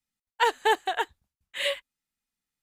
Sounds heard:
chuckle and chortle, laughter, human voice